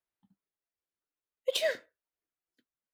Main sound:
sneeze